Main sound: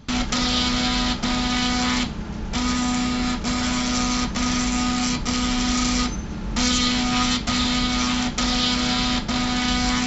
slide rail